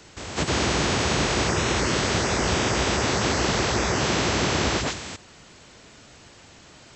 high ride
Randomly generated noise.
generative, sound-design